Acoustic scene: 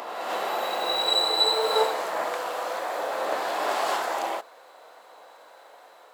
bus